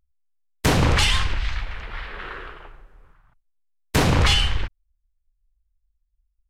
Hunk's revolver
This is a series of sound designed gun shots made to sound dramatically BIG and LOUD and very unlike what normal gunshots really sound like.